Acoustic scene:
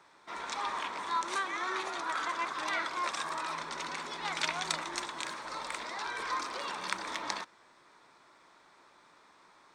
park